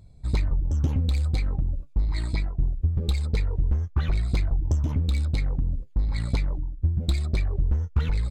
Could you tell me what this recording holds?
Bass Loop at 105 bpm created with Spectrasonics Stylus RMX. Recorded in Ableton Live 8.2.1.
105-bpm, bass